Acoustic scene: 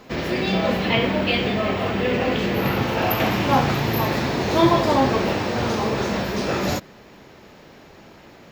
cafe